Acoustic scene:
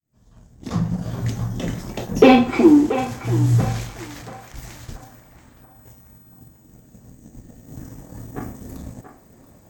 elevator